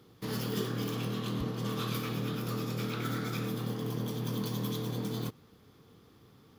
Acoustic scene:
restroom